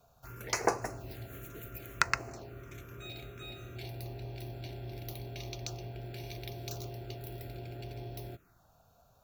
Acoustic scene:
kitchen